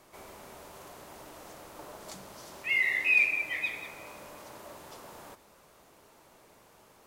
Blackbird Sweden short
A blackbird singing at night. Short version. Recorded in Sweden during springtime.
bird, song, koltrast